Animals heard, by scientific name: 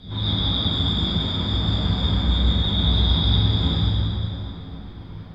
Teleogryllus emma